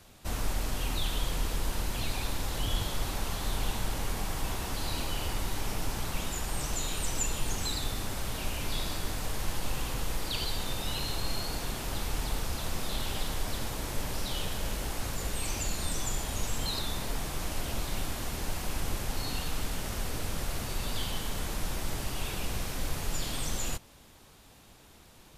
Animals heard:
Black-throated Green Warbler, Blackburnian Warbler, Blue-headed Vireo, Eastern Wood pewee, Ovenbird, Red-eyed Vireo